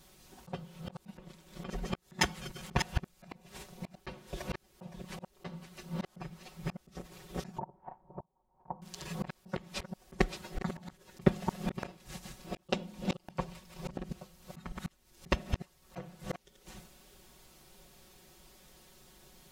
Footsteps Womans Dress Flats Shoes Ceramic Stone Tile
Footstep foley of woman's dress shoes walking on ceramic tile.
foley, footsteps, fx, sfx, sound, soundeffects, soundfx, studio